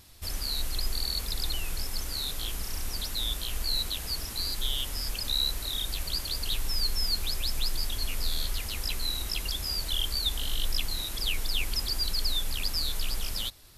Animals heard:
Eurasian Skylark